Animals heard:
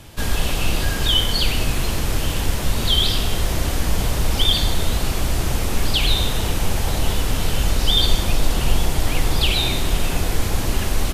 Blue Jay, Blue-headed Vireo